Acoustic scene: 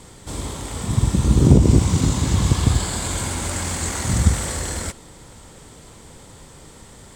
residential area